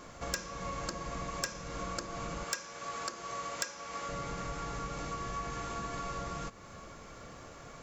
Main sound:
valve